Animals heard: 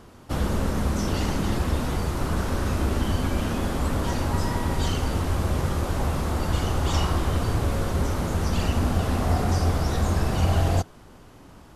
Crimson-fronted Parakeet